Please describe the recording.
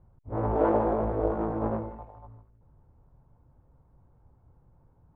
A short drone sound. Can be use for alarm or in space ship.
Made in Samplitude 17 with synths and a door's sound registered with mic Audio Technica ATM33a
alarm, drone, future, science-fiction, space-ship